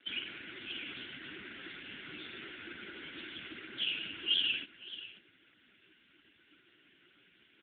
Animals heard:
Red-eyed Vireo, Scarlet Tanager